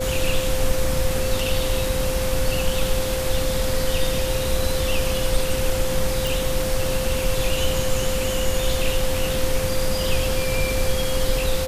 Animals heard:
Black-and-white Warbler, Black-throated Green Warbler, Great Crested Flycatcher, Hermit Thrush, Red-eyed Vireo